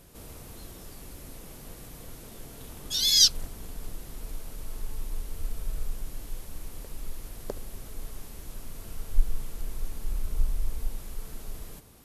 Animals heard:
Hawaii Amakihi